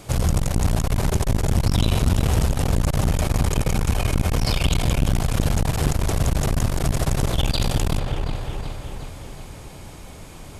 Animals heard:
Red-eyed Vireo